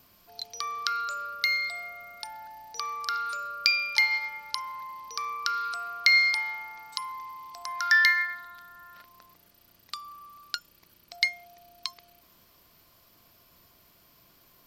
creepy music box
I used Audacity to record this sound with no editing. I used Turtle Beaches x12 to record. The sound was from an old antique wind-up toy mechanism (Music box) that was made in Japan. I covered the metal with my finger to change tone of the song. The song played on the music box was called "Close To You". reminds me The Simpsons Movie.